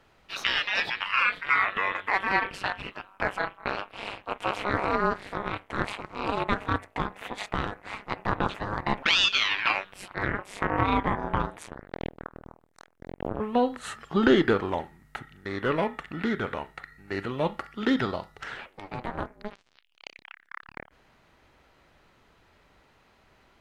Fourth ironspring all_out Nederland_Lederland Netherlands-Leatherland.
Long sound at the end
homemadevocoder, vocodervice1, 4